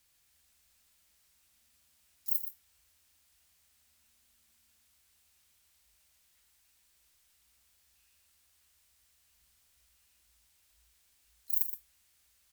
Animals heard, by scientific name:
Platycleis albopunctata